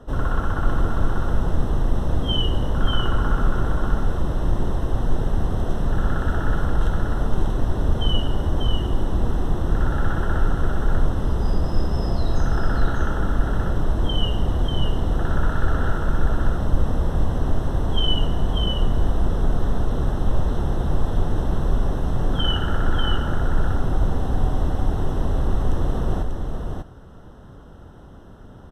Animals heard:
Black-throated Green Warbler, Downy Woodpecker, Hermit Thrush, Ovenbird